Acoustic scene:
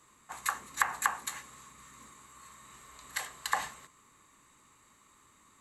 kitchen